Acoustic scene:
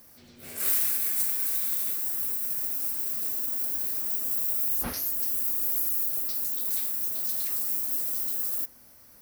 restroom